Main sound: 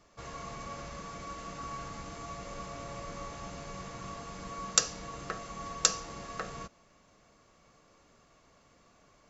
valve